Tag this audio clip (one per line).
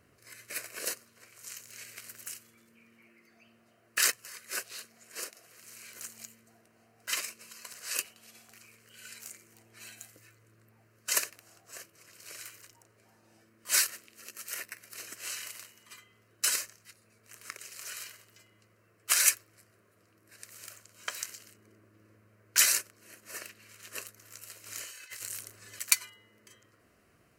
dig
digging
digging-sand
gardening
OWI
sfx
shovel
shoveling
sound-effect